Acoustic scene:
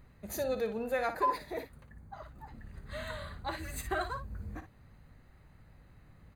car